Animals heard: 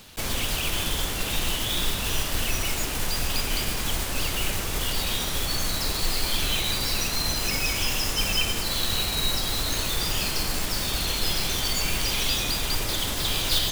Black-throated Blue Warbler, Ovenbird, Red-eyed Vireo, Song Sparrow, Winter Wren